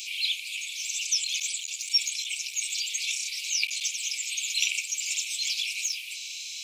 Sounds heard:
bird, dog, wild animals, animal, domestic animals and pets